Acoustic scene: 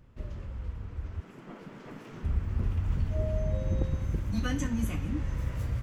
bus